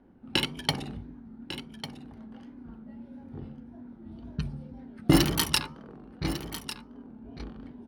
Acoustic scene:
kitchen